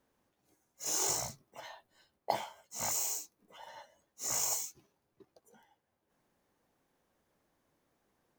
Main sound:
sniff